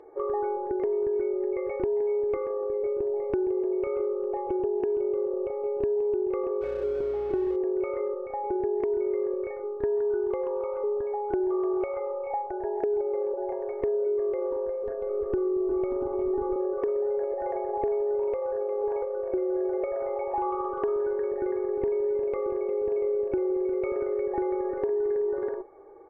A soothing bell drum chained through delay and a stereo phaser. The delay time is modulated by an odd-length clock trigger via the 8FACE preset sequencer.
ambient, vcv-rack, modular-synthesis, modular, melodic, synthesis, drone